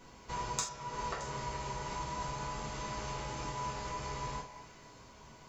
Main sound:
valve